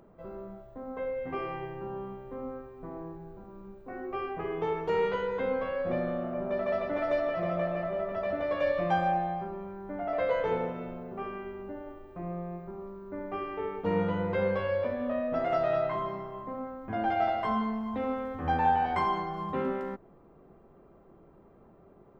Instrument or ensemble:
solo piano